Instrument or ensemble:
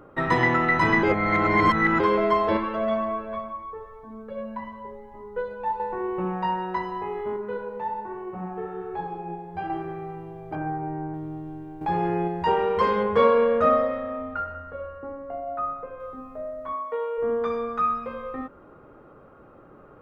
solo piano